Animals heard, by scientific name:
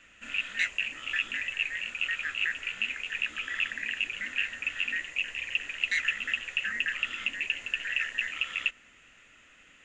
Boana bischoffi, Leptodactylus latrans, Scinax perereca, Sphaenorhynchus surdus